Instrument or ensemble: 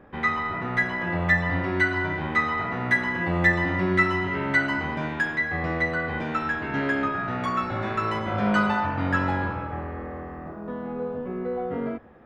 solo piano